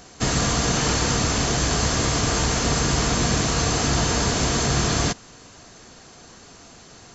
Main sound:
fan